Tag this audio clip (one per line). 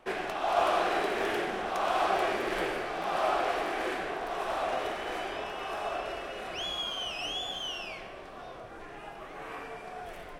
ambiance
valuev
holyfield
boxing
crowd